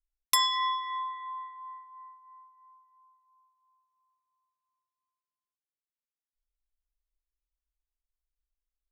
Wine Glass Clink
Wine glass struck with metal spoon
clink, clinking, collide, empty, glass, ringing, toast, wine